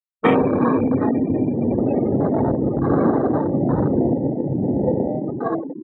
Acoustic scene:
subway station